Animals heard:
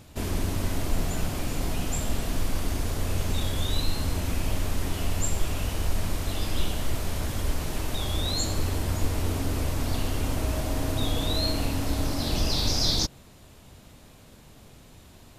Black-capped Chickadee, Eastern Wood pewee, Ovenbird, Red-eyed Vireo, Scarlet Tanager